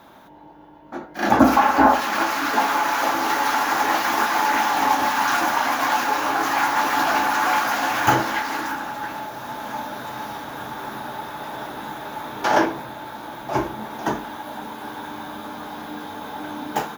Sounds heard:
door open close, light switch, toilet flushing